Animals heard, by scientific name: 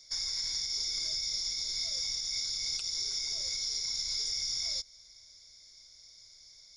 Boana albopunctata, Physalaemus cuvieri